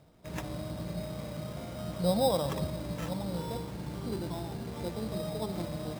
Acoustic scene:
cafe